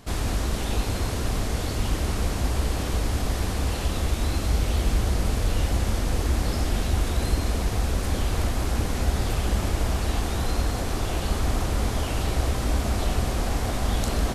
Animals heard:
Eastern Wood-Pewee, Red-eyed Vireo